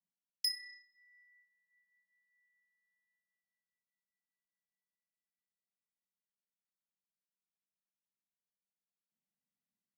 Pipe-chimes-B5-raw
Samples takes from chimes made by cutting a galvanized steel pipe into specific lengths, each hung by a nylon string. Chimes were played by striking with a large steel nail.